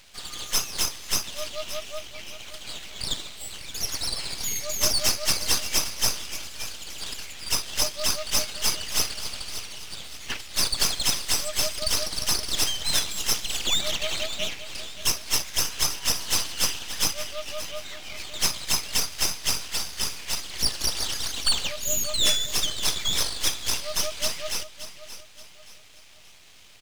20070407.morning.hoopoe
lots of birds singing near Bernabe House (Carcabuey, Spain), fluttering of wings can be heard on occassions. Sennheiser ME66+MKH30 into Shure FP24, recorded in iRiver H320, decoded to M/S stereo with Voxengo free VST plugin
birds, blackbird, chirp, field-recording, fluttering, nature